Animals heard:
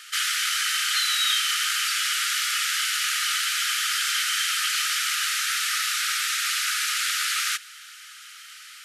Gray Hawk